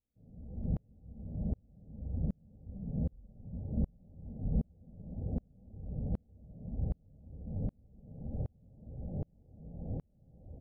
ELEMENTS EARTH 02 Earth-Rotation
Sound created for the Earth+Wind+Fire+Water contest
synthesised sound with 3 noise waveforms
(used 3 layered synths: Xhip, Foorius and polyiblit)
3 different filter types move slowly modulated via lfo
Each was delayed, panned and reverberated separately
Attempt to simulates the movement of the earth,
its spin seen from a far perspective
This could be in handy for documentary scoring
ambient, background, drone, element, noise, soundscape